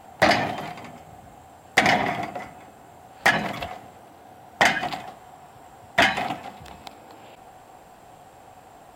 Recorded this using Samsung Galaxy S3. It is me hitting a rim with a basketball a few times. Use it for whatever you want.